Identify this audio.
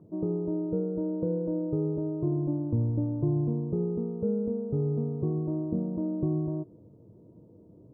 A short Bach-like improvisation I made with a digital piano sound from Fabfilter's 'Twin 2" soft synth. No structure to the bars, unpredictable and wandering.